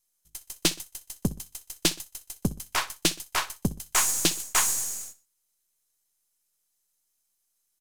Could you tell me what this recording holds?
APE MONKEYS DANCE
DANCE, MONKEY